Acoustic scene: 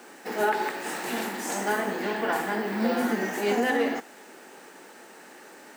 cafe